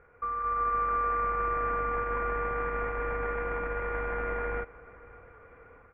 just the single note. no effect.
note, rhodes